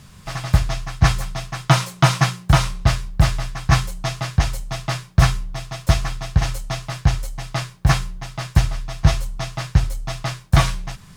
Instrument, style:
drum kit, rock